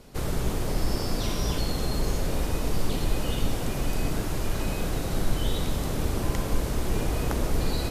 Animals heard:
Black-throated Green Warbler, Blue-headed Vireo, Red-breasted Nuthatch